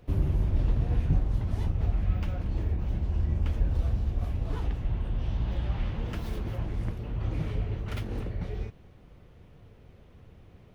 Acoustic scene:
bus